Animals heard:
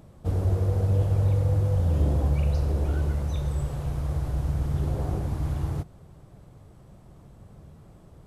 Gray Catbird